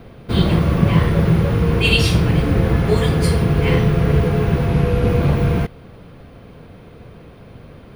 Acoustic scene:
subway